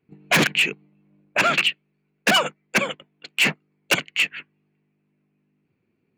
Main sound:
sneeze